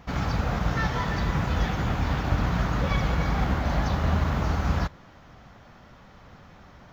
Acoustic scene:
residential area